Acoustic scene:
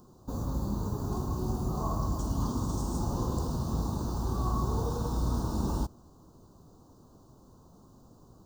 street